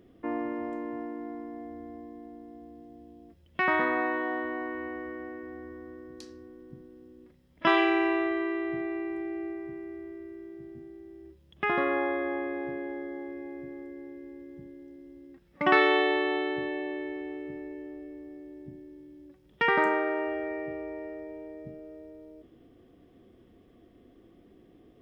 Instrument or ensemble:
electric guitar